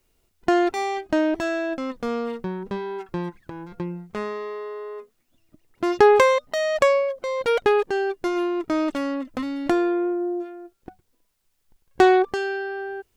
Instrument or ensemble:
acoustic guitar